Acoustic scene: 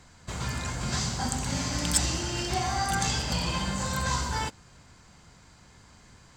restaurant